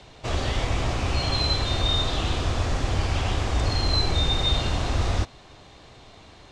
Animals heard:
Black-capped Chickadee